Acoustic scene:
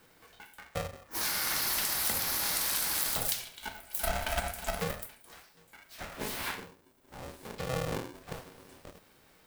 restroom